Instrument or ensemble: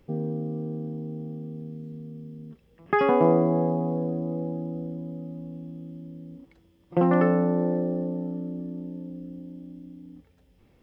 electric guitar